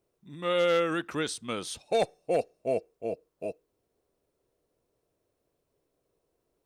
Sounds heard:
human voice